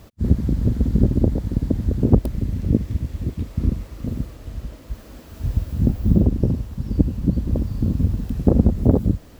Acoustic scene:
park